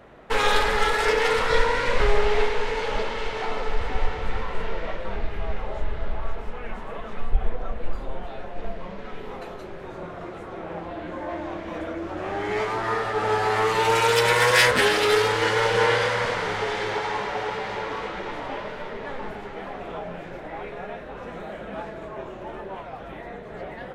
Moto2 pass recorded at TT Assen June 27, 2015
TT Assen Moto2 pass recorded with a Zoom H1 audiorecorder. Place of recording; Geert Timmer bocht.
audiorecorder, fieldrecording, h1, moto2, motogp, race, racing, zoom